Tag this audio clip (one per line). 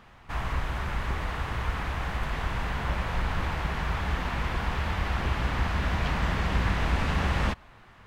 ambience
railwaystation
train
transport